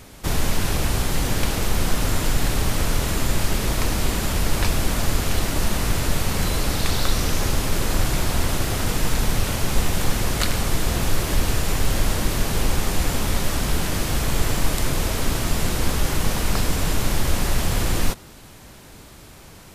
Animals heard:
Black-throated Blue Warbler